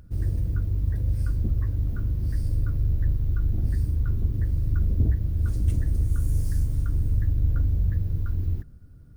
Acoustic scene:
car